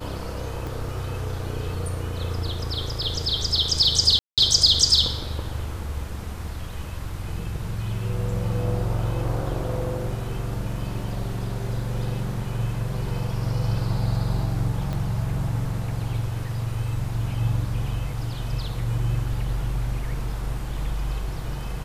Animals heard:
Black-throated Blue Warbler, Ovenbird, Pine Warbler, Red-breasted Nuthatch